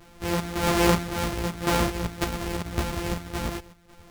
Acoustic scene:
park